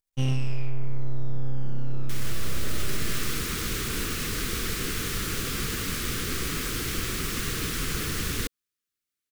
Acid Bass: 110 BPM C2 note, not your typical saw/square basslines. High sweeping filters in parallel with LFO routed to certin parts sampled in Ableton using massive, compression using PSP Compressor2 and PSP Warmer. Random presets, and very little other effects used, mostly so this sample can be re-sampled. 110 BPM so it can be pitched up which is usually better then having to pitch samples down.
processed, resonance, noise, acid, 909, techno, synth, club, electronic, trance, sub, dance, dub-step, electro, hardcore, sound, 110, glitch-hop, bpm, 808, house, porn-core, effect, bass, glitch, synthesizer, rave, bounce